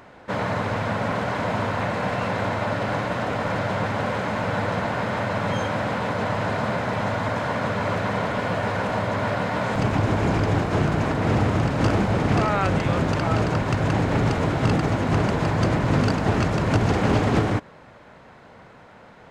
silnik czołgu / tank engine
army, difficult, effect, engine, field-recording, fx, machine, ride, sfx, sound, soundeffect, special, tank, terrain, trip